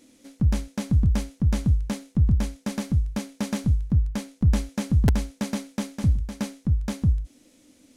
dnb loop 240
240bpm rhythmic drumloop made in hydrogen drum machine